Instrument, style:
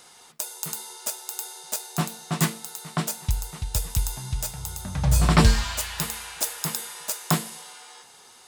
drum kit, jazz